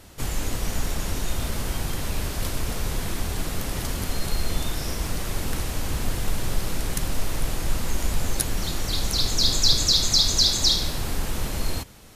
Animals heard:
Black-and-white Warbler, Black-throated Green Warbler, Ovenbird